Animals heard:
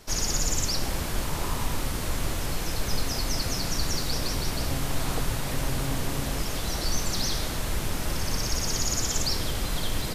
Magnolia Warbler, Nashville Warbler, Northern Parula, Ovenbird